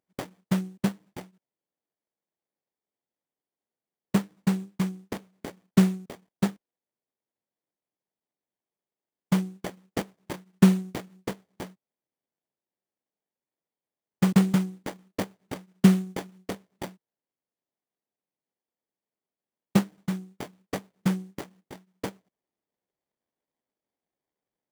Loop Pandeiro 92
Loops of Pandeiro Samba Brazilian song... Time 92
brazil, samba, pandeiro, musica